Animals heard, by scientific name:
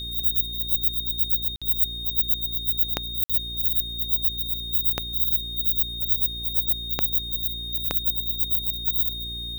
Platycleis intermedia